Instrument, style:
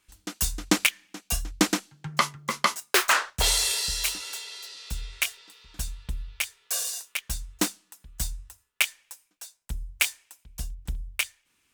drum kit, funk